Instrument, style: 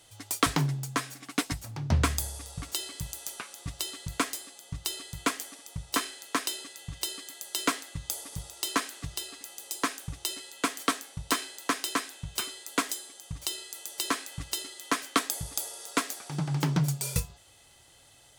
drum kit, latin